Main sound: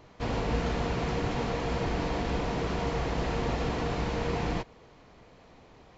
fan